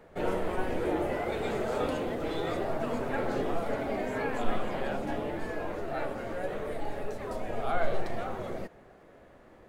Generic Crowd Background Noise
Just a large group of people talking in an amphitheater after a wedding ceremony, recorded with an H4N. I really liked the acoustics and felt like it would work well for background sound.
If you feel like saying "thanks" by sending a few dollars my way you can definitely do that!